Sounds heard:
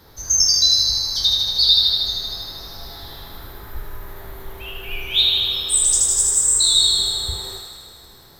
bird vocalization and bird call and bird song, bird, wild animals, animal